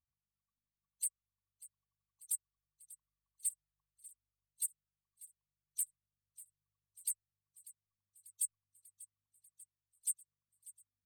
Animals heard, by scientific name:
Eupholidoptera megastyla